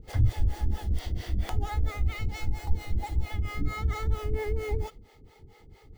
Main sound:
mosquito